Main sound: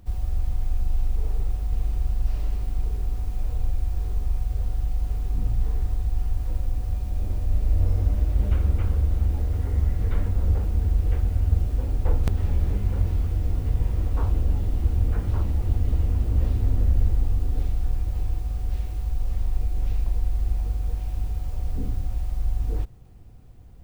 mosquito